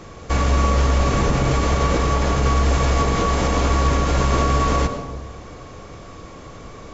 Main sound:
fan